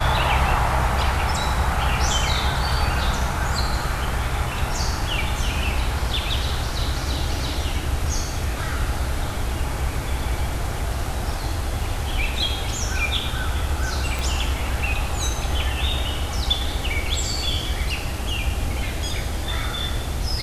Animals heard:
Gray Catbird, Ovenbird